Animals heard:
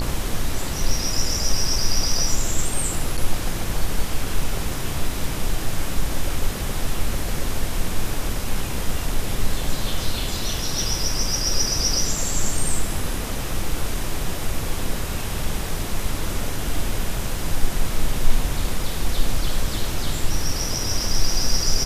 Blackburnian Warbler, Ovenbird